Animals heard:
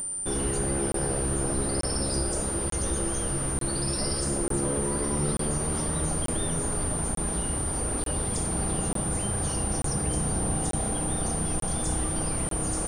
Rufous-capped Warbler, Tropical Kingbird